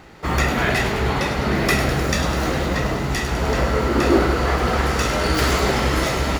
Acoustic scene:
crowded indoor